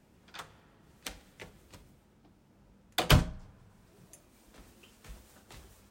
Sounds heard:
door open close, footsteps